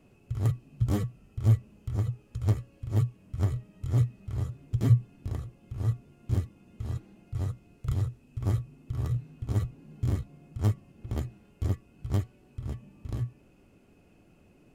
I scratch the microphone.